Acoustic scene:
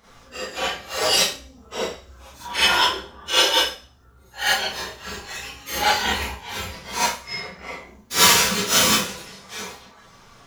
kitchen